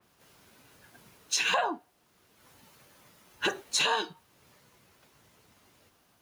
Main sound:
sneeze